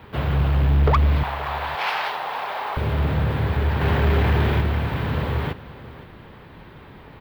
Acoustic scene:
residential area